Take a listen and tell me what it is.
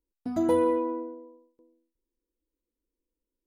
Highlight - HarpEPianoEdit02
made with mda Piano & VS Etherealwinds Harp VSTs in Cubase
UI, VST